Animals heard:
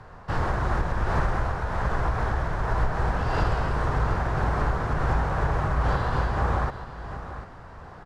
Gray Catbird